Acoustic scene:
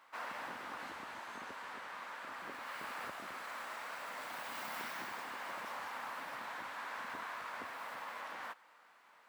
street